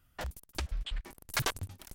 tweaknology glitchsquelch02
made with black retangle (Reaktor ensemble)
this is part of a pack of short cuts from the same session
click, computer, cyborg, digital, effect, electro, fx, glitch, hi-tech, lab, mutant, noise, robot, sci-fi, soundeffect, soundesign, transformers